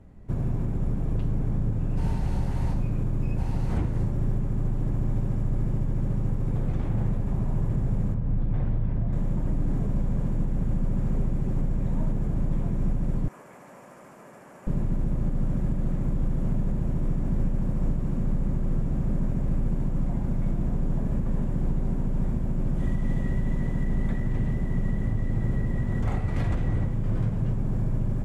Travelling on the London Underground, Victoria Line,continues from where the last sample in this going to Brixton pack left off.